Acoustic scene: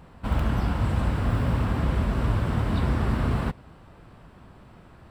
residential area